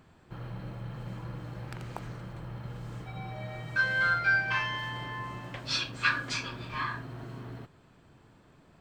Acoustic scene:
elevator